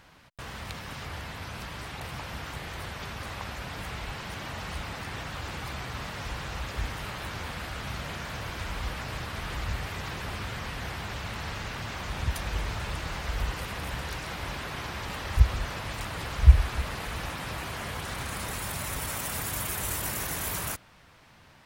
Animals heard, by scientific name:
Gomphocerippus rufus